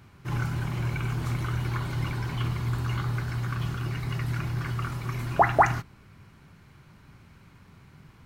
You are welcome to use this sound any way you wish.
Sink water running. water faucet running in the bathroom.